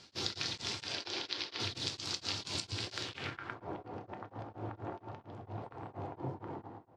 Retreating Earthworms
A mono field-recording of hundreds of epigeal worms retreating from the daylight in a wormery after the lid has been removed. "And the worms ate into his brain". Rode NTG-2 > FEL battery pre-amp > Zoom H2 line in.